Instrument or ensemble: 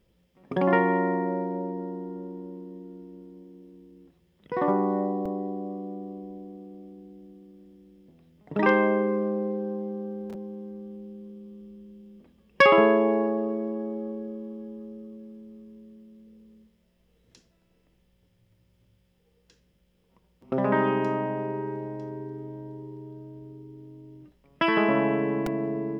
electric guitar